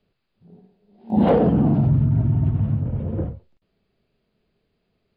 A cool roar I created with a leopard roar and a human sneeze.
dinosaur, dino, roar, creature, monster